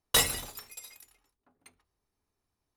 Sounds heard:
glass